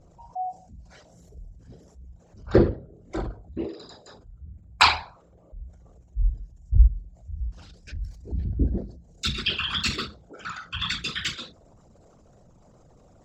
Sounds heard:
door open close, footsteps, keyboard typing, light switch, phone ringing